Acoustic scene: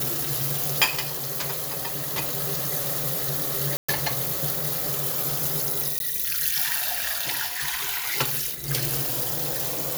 kitchen